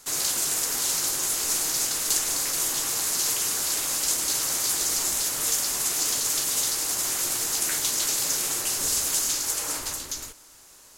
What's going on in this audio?
Shower longer faucet on and off
water, faucet, Shower